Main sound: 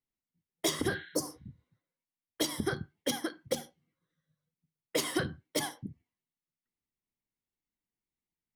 cough